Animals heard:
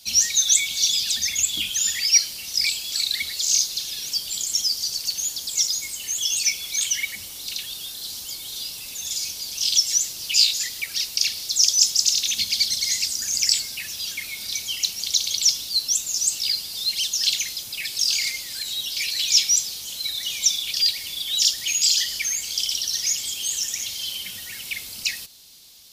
White-browed Robin-Chat, White-browed Sparrow-Weaver